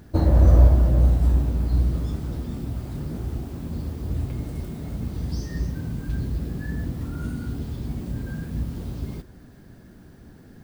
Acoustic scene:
residential area